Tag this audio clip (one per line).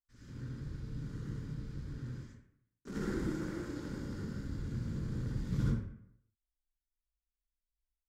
cartoon
deflate